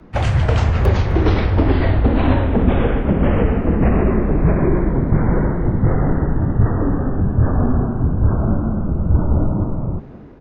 An attempt to make a going into slow motion type sound.
motion, power-down, power-down-slow, request, slower, wind-down